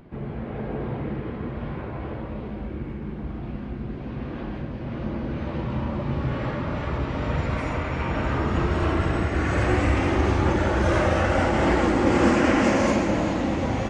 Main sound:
airplane